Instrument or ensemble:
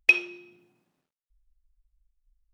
balafon